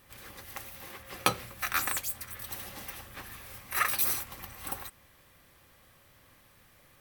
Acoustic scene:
kitchen